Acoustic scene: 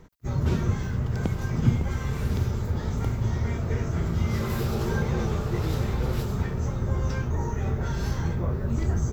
bus